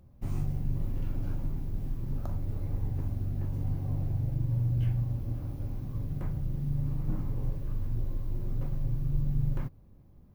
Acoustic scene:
elevator